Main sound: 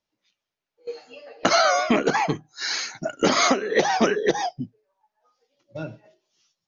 cough